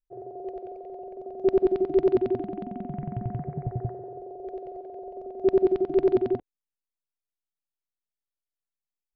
a possible other warning or telephone
alien, outerspace, sf, space-ships